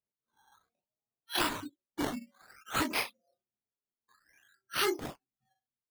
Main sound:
sneeze